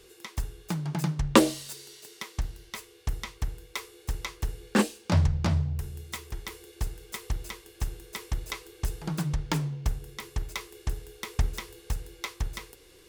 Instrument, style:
drum kit, latin